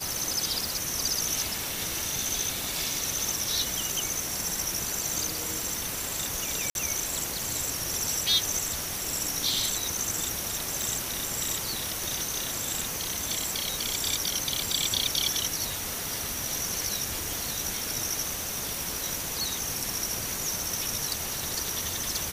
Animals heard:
African Jacana, Egyptian Goose